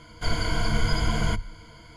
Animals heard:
Winter Wren